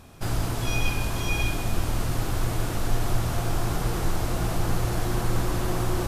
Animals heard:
Blue Jay, Yellow-rumped Warbler